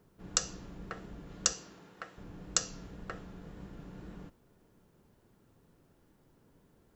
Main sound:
valve